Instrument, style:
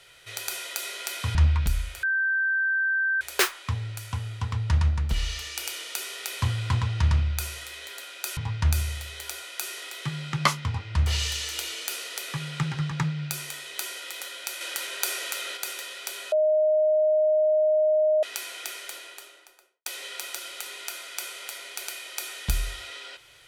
drum kit, jazz